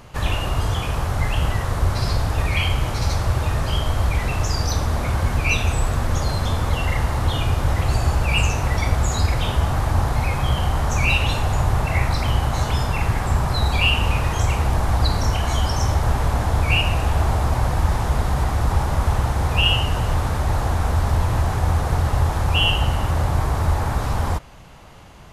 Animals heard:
Gray Catbird, Veery